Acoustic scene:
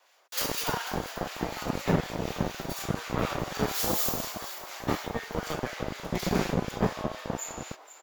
cafe